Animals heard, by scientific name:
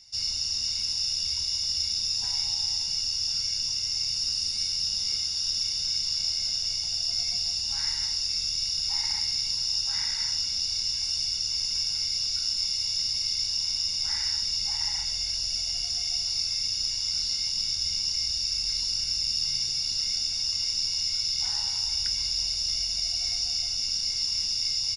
Boana albopunctata